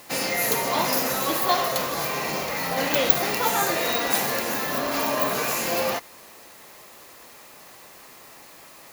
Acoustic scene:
crowded indoor